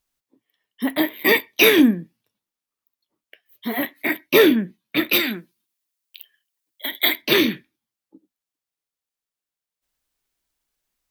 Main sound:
throat clearing